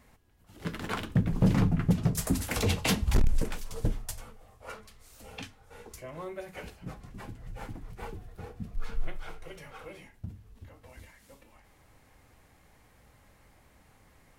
dog on stairs
A cartoonish sound of feet scrambling or pattering at a fast run. Could also be used for a tumbling sound. Was created by having a medium-sized dog chase a tennis ball down a flight of stairs.
tumble, tumbling, dog, feet